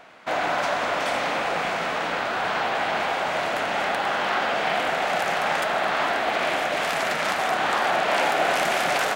Urheilukilpailut, yleisurheilu, kannustava yleisö / Large, supportive crowd, sports competition, athletics, audience cheering and clapping rhytmically in the stadium, some horns
Yleisön rytmikästä kannustusta ja taputusta stadionilla, torvia. (EM 1994, Helsinki).
Paikka/Place: Suomi / Finland / Helsinki, Olympiastadion
Aika/Date: 07.08.1994
Athletics, Audience, Cheer, Clap, Crowd, Field-Recording, Finland, Finnish-Broadcasting-Company, Huuto, Ihmiset, Kannustus, Katsomo, Kilpailut, Kisat, Noise, People, Soundfx, Sports, Spur, Suomi, Taputus, Tehosteet, Urge, Urheilu, Urheilukisat, Yle, Yleisradio